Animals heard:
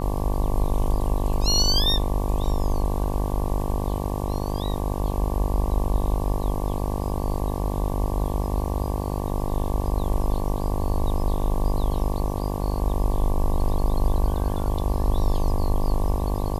Erckel's Francolin, Eurasian Skylark, Hawaii Amakihi